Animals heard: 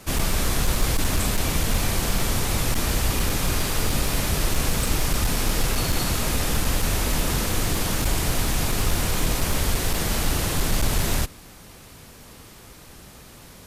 Black-throated Green Warbler